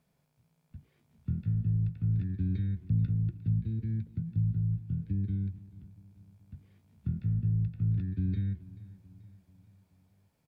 Aminor Funk BassGroove 83bpm
Aminor_Funk_BassGroove_83bpm
Bass Guitar | Programming | Composition